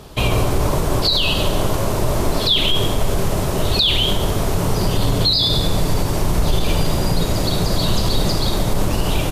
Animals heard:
Black-throated Green Warbler, Blue-headed Vireo, Ovenbird, Red-eyed Vireo, Scarlet Tanager